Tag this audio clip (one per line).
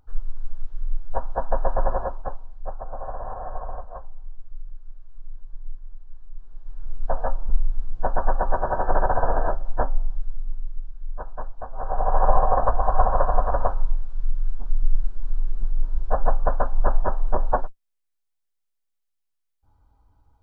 Creaking
destructive
editing
high
pressure
Sinking
sound
Submarine
underwater